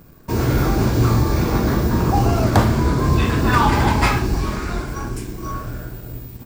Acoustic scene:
elevator